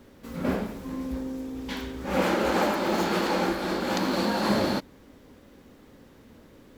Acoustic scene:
cafe